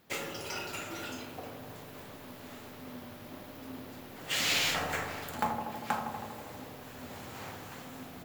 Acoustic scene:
restroom